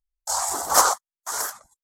Taken bits and pieces from 189230__starvolt__shuffling-3-front and it sounded oddly like shoveling somehow...